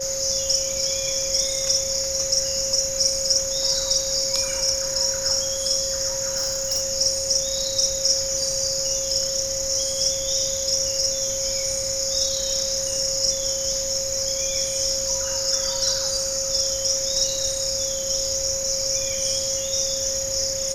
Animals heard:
Long-winged Antwren, Piratic Flycatcher, Spot-winged Antshrike, Thrush-like Wren, unidentified bird